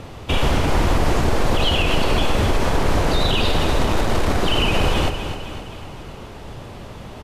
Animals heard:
Red-eyed Vireo